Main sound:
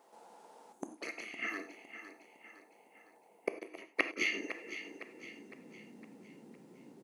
throat clearing